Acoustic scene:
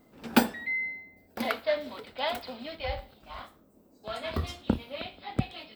kitchen